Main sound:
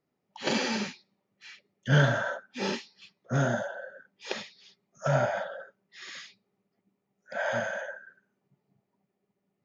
sniff